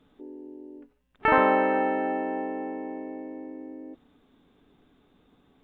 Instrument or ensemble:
electric guitar